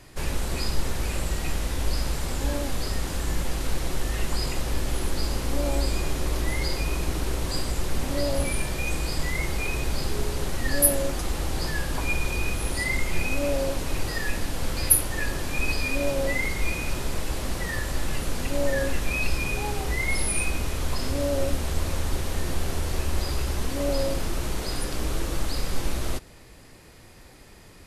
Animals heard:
Yellow-backed Oriole, unidentified bird